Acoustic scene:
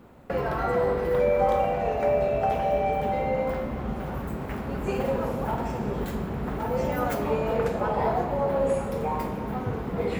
subway station